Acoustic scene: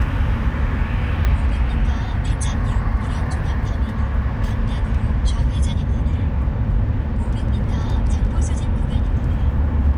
car